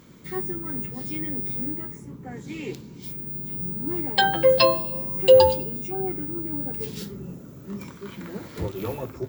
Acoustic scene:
car